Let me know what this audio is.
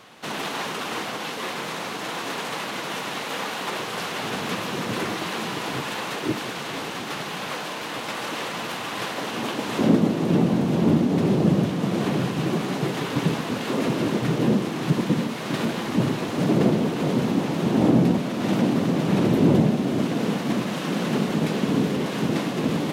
Rain and thunder.